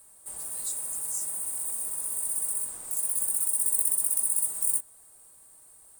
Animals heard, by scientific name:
Tettigonia viridissima